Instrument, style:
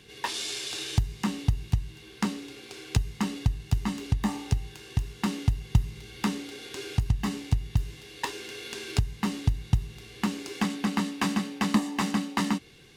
drum kit, rock